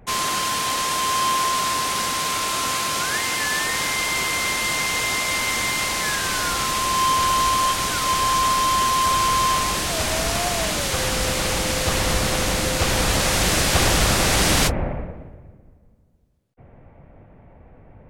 Video Distortion
Distorted white noise.